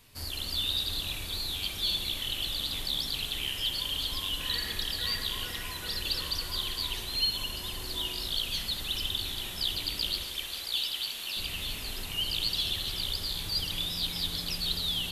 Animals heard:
Erckel's Francolin, Eurasian Skylark